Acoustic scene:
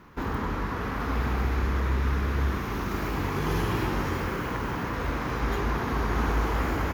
street